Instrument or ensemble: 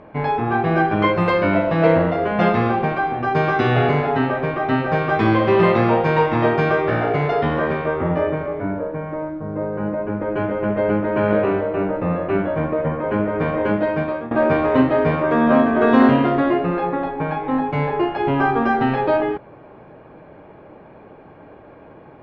solo piano